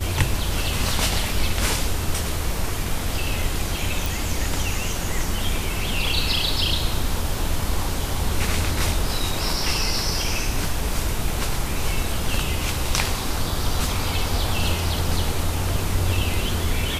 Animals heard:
American Robin, Black-and-white Warbler, Black-throated Blue Warbler, Mourning Warbler, Ovenbird